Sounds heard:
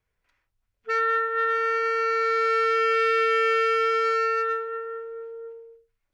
wind instrument and woodwind instrument, musical instrument, music